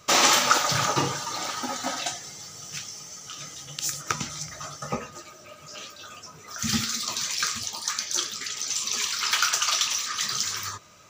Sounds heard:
running water, toilet flushing